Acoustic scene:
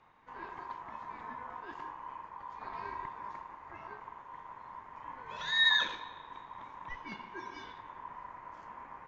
residential area